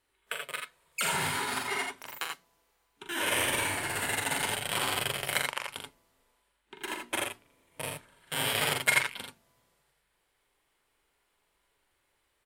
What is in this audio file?
plastic scraped on glass
A plastic/paper wrapping for tuna fish scraped against a glass plate. Some nice squeaking and creaking and some clicks. Some passages were cut out and some noise reduction done in Adobe Audition.
creaking, effect, experimental, glass, plastic, scraping, squeaking